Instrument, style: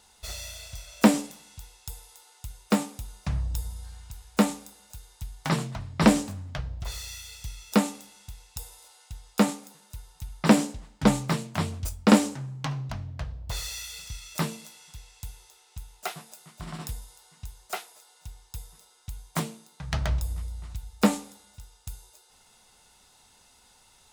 drum kit, blues